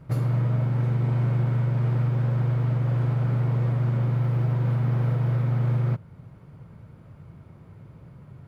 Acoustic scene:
elevator